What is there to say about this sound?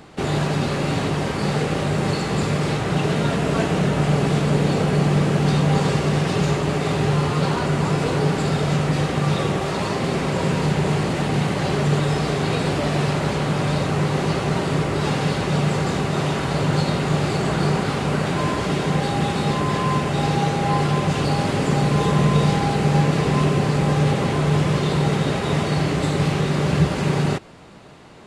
30.04.2018 podlewanie drzew wrocławska
30.04.208: around 12.00 a.m. Field recording made through the window on Wrocławska street in the center of Poznań (Poland). Sound of watering plant/trees that grow in huge pots. No processing, only fade in/out (zoom h4n + shhure vp88).
city, street, water-cart, field-recording, Poland, watering, Poznan, noise, fieldrecording